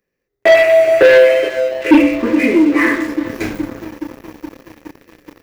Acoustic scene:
elevator